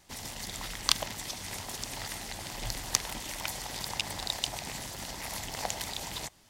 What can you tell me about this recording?
BS Swarm of roaches
A disgusting sound of a real box of cockroaches crawling next to a microphone. Enjoy!
disgusting, crawling, insects, Swarm, cockroaches